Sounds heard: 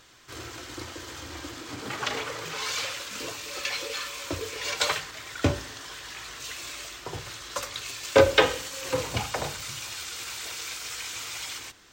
cutlery dishes, running water